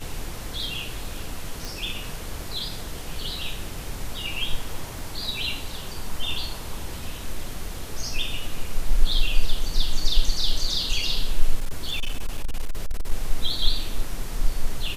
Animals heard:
Ovenbird, Red-eyed Vireo